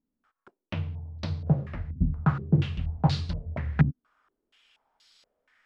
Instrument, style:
drum kit, rock